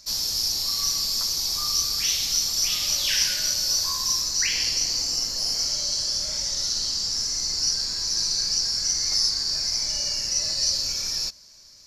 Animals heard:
Cinereous Mourner, Dusky-capped Greenlet, Dusky-throated Antshrike, Plumbeous Pigeon, Screaming Piha, Wing-barred Piprites, unidentified bird